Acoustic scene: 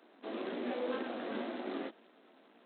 crowded indoor